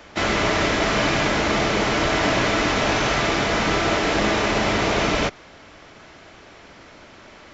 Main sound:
fan